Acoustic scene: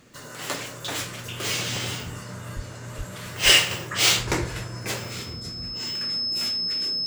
restroom